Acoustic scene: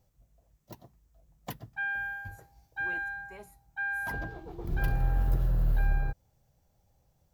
car